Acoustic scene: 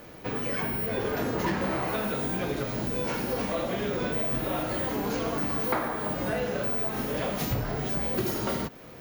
cafe